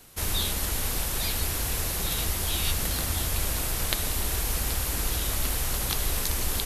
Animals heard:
Hawaii Amakihi